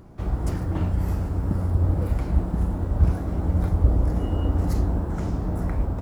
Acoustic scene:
residential area